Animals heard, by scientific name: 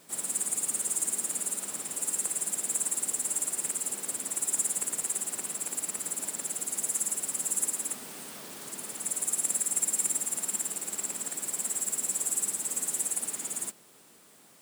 Tettigonia cantans